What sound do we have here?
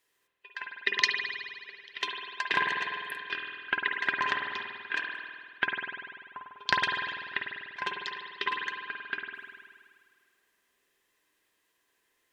Rain flower bowl [Processed]
Recorded with a Hydrophone and a MixPre-6.
Heavily denoised in RX.
hydrophone, rain, recording